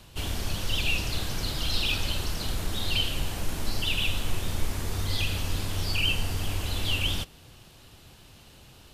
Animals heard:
Ovenbird, Red-eyed Vireo